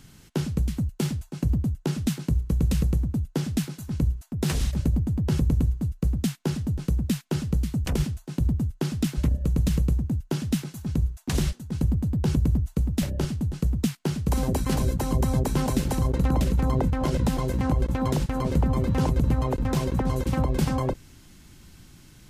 bomm boom
beat, hip, hop, rap, RB, sample, song, souldancediskostreet